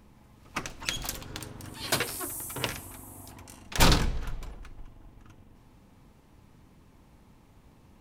Sound of a screen door opening and closing.
door-closing, field-recording, outdoor, screen-door, summer